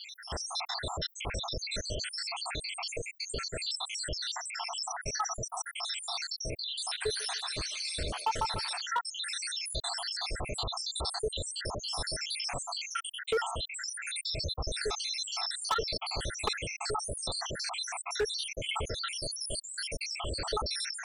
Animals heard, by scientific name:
Boana faber